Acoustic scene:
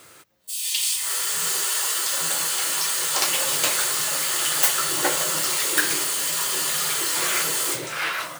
restroom